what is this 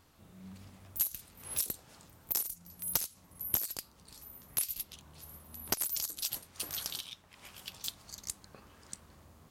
Throwing coins in hand OWI
Recorded with rifle mic. Coins being thrown in a hand.
coins, OWI, Throwing